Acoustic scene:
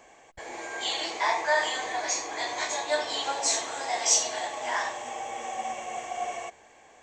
subway